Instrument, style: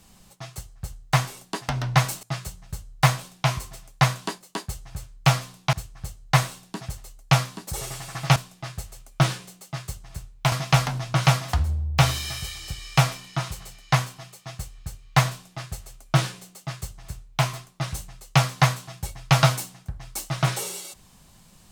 drum kit, latin